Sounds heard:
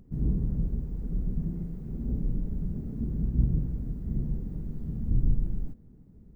thunderstorm